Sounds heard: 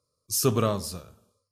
human voice